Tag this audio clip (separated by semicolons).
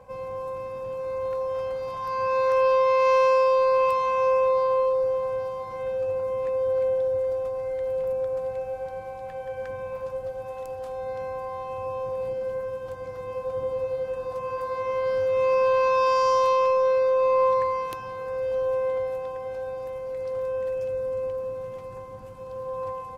Hail; Lightning; Rain; Sirens; Storm; Thunder; Thunderstorm; Weather; Wind